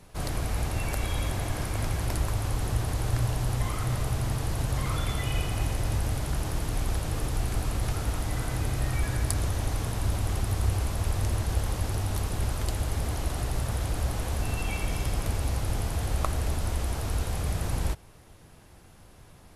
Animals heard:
Red-bellied Woodpecker, Wood Thrush